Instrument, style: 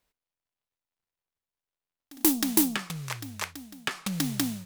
drum kit, neworleans